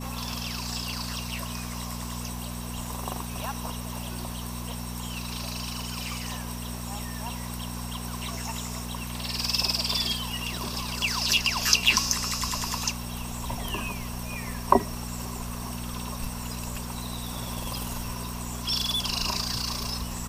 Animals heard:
Gray Apalis, Spectacled Weaver, White-headed Woodhoopoe